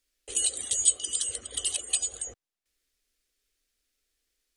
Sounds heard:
keys jangling, domestic sounds and home sounds